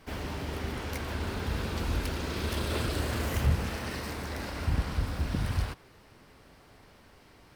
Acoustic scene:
residential area